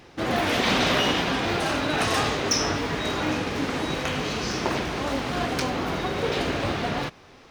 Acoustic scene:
subway station